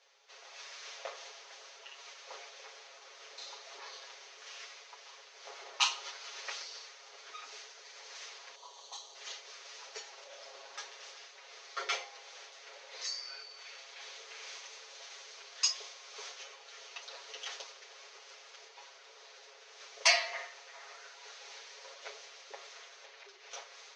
Albergue Municipal de Portomarín, 5:45AM
31/7/2011 - Second day
Peregrinos waking up and preparing silently before starting another walking day. This is another quite typical sound of Camino de Santiago. People is waking up quite early (while you still try to sleep) and making all kind of soft noises with plastic bags, zips...
This recording was made with a Zoom H4n.